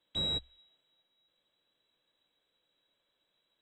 Dont ask, just experimental sounds made by filters at simple waveforms.